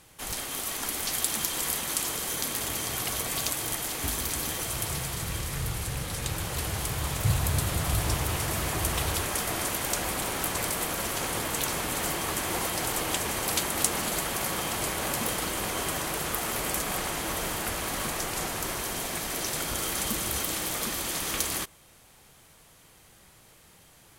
temporale-mix-prova
temporale mix prova, inside the house from different rooms, MS technique with Zoom H2n
temporale, prova, mix